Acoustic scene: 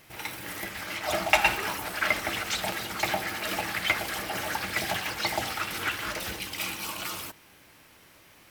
kitchen